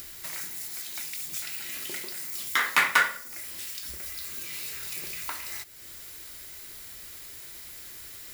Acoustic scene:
restroom